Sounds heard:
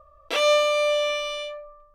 bowed string instrument, musical instrument, music